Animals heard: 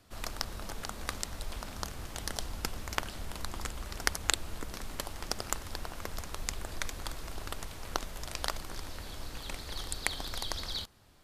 Ovenbird